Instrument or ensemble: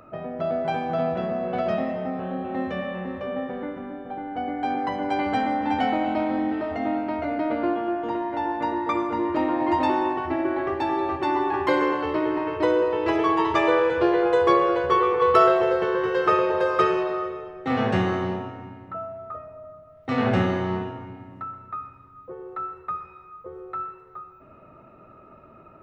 solo piano